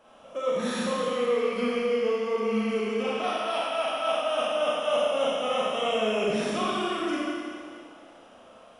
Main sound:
laughter